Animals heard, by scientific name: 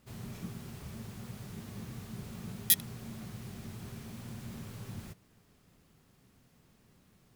Leptophyes punctatissima